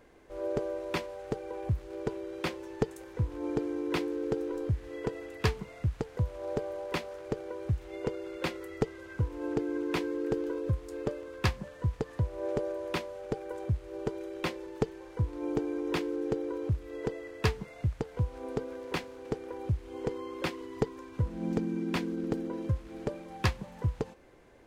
Lofi sounding beat/loop.